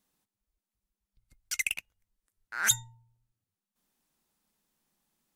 AKG C214 condenser mic, mackie ONYX preamp, AD Cirrus Logic converter. Corking and uncorking of scotch whiskey. Macallan, Lagavulin, Singleton, Scapa, Johnnie Double Black. 20-30cm from mic